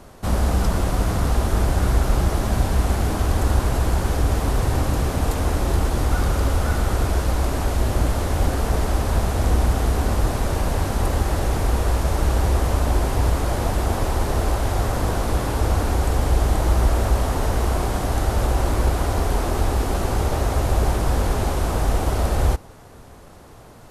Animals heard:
American Crow